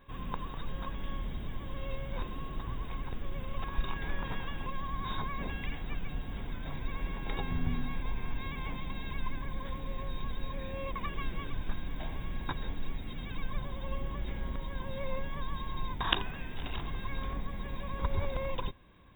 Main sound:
mosquito